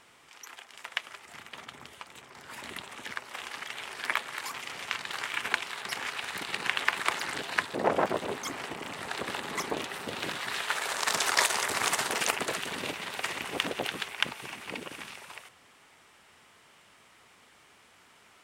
Bike On Gravel OS
Mountain-Bike Pedalling Gravel
Gravel, Mountain-Bike, Pedalling